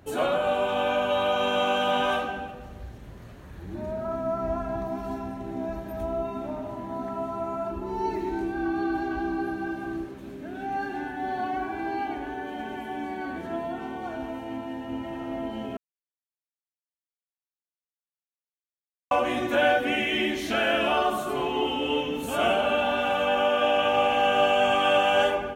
DALMATION MEN SINGING
Men from the region of Dalmatia in Croatia, singing Dalmatian folk songs.
OWI, FIELD